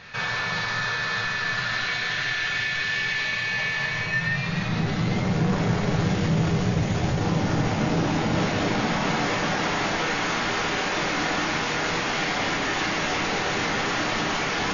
Afterburner sound
This is a USAF F-4 Phantom fighter from taxi, to engine run-up and then full afterburner takeoff.
afterburner, aircraft, engine, f-4, f4, fighter, jet, phantom, takeoff